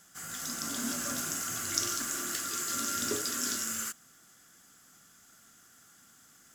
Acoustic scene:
restroom